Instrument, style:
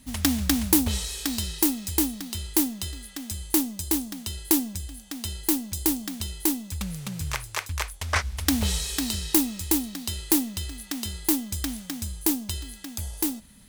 drum kit, afrocuban